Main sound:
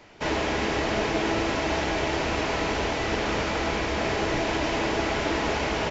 fan